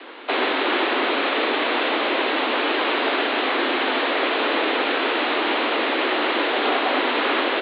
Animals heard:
Black-throated Green Warbler